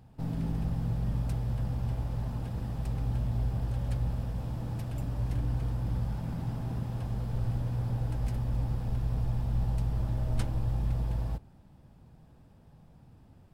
Machine Multi Stage
multi stage machine